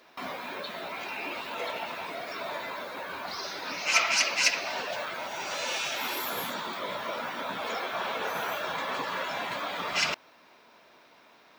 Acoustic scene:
park